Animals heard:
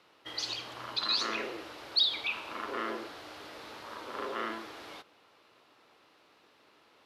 Gray Catbird